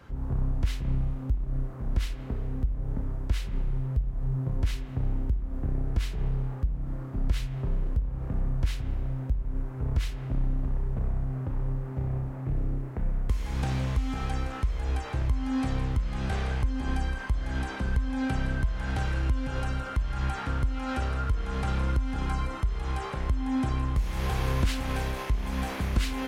Cyberpunk retro crossover track part of a series of concept track series called "bad sector"